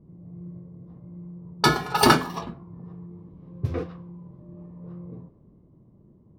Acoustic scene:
kitchen